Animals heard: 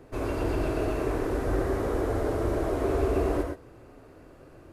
American Robin